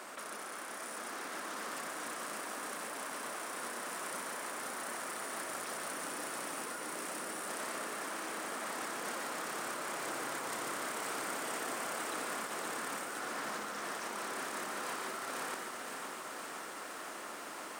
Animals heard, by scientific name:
Tettigettalna josei